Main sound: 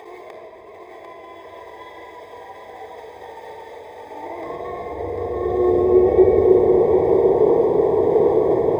mosquito